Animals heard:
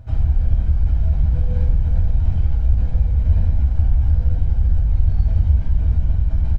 Black-throated Green Warbler